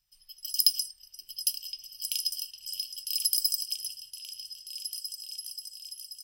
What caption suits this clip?
made with a small ell. may be useful as a feedback sound
beep, ding, feedback-sound